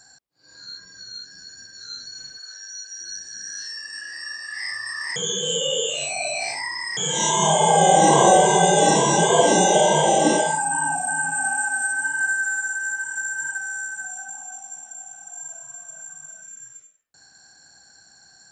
Tone Shift
Swelling/morphing bright metallic sound. "Swirling" character with vocal-like moving lower formants
bright, voice, swirl, metallic, swell